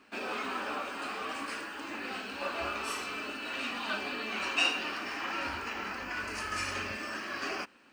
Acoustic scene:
restaurant